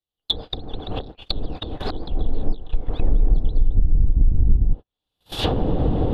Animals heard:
Eurasian Skylark